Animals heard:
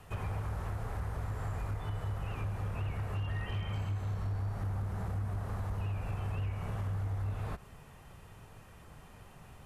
American Robin, Wood Thrush